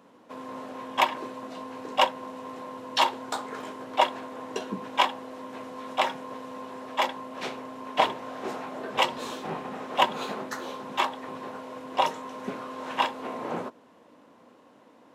A Dictaphone placed right next to a ticking clock with some mild room sounds in the background